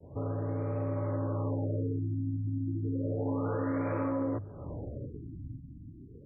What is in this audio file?
A processed gong strike sample whose waveform has been reversed